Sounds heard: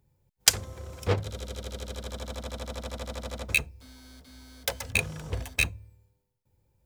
typewriter, typing, domestic sounds and home sounds